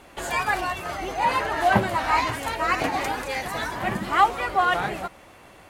fish market ext busy active10 ice coolers voices frenzy2 India
active, busy, coolers, ext, fish, ice, India, market, voices